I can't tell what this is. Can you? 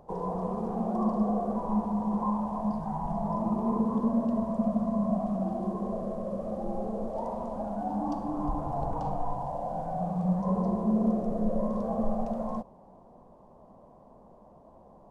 An oppressive wilderness soundscape to convey the intense fear of being alone in darkness surrounded by wild animals.